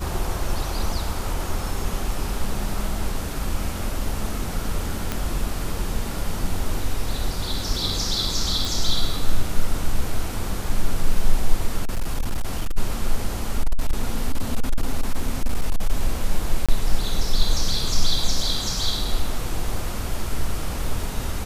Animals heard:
Chestnut-sided Warbler, Ovenbird